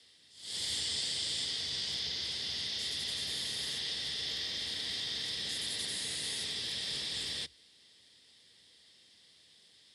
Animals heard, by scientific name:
Pauropsalta mneme